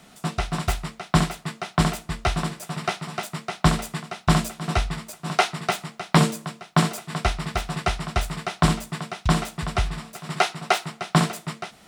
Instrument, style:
drum kit, latin